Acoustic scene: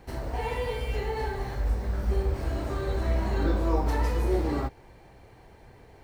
cafe